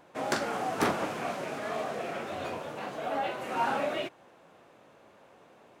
I recorded the sound of making coffee. I textured with the sound of a beach and the voice of people.
Tascam DR-05X
SFX conversion Edited: Adobe + FXs + Textured + Mastered
Music